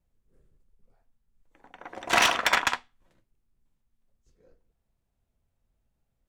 FX Blocks Topple 02
With an assist from my daughter, a toppling tower of wooden blocks.